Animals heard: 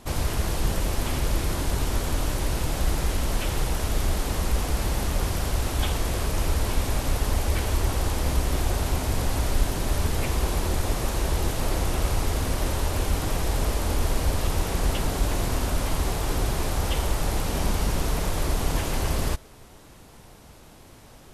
Common Grackle